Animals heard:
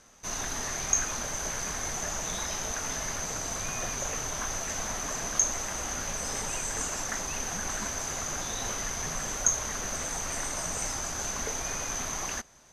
Dusky-capped Flycatcher, Orange-billed Nightingale-Thrush